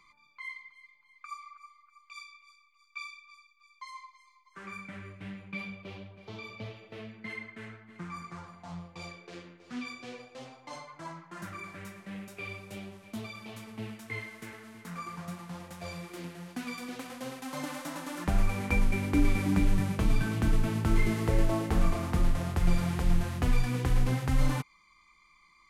This is an intro i made for my first song. I used FL studio. This is just a first draft and it probably change a lot in te next few days. All feedback and suggestions are very much welcome.
140, bpm, intro, melody, saw, techno, trance